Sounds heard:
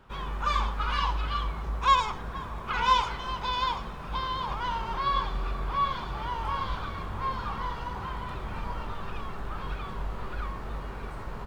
gull and seagull, bird, wild animals, animal